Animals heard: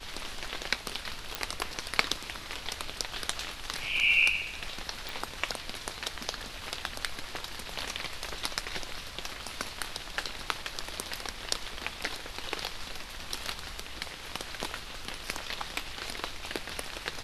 Omao